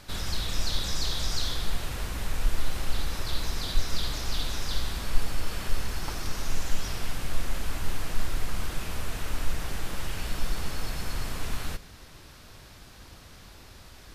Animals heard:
Dark-eyed Junco, Northern Parula, Ovenbird